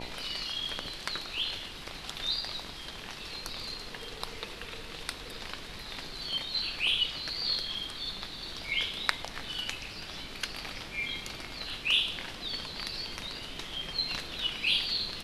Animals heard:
Hawaii Amakihi, Iiwi